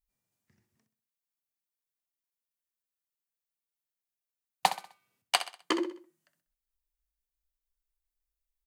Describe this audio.
Wooden-Barrel One-Hit 5
Striking a wooden barrel with a thick wooden drum stick I have for large percussion.
Minimal EQ to remove useless frequencies below 80 hz, no boosting more than 2db, so very non destructive.
No compression added
No permissions needed but I'd love to hear what you used it in!
Transient, Wood, Stick, Hit, Wooden, Drum, Hollow, Field-Recording, Barrel, Wooden-Stick, Drums, Percussion